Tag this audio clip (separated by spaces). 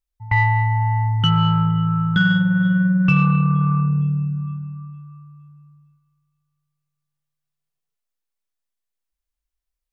bell bells school ring school-bell ringing